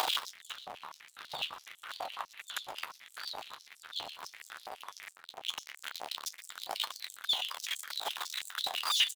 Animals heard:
Eurasian Skylark, Hawaii Amakihi